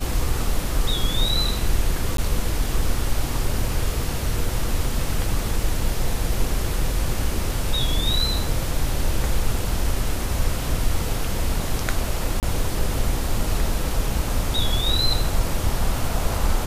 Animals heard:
American Crow, Eastern Wood pewee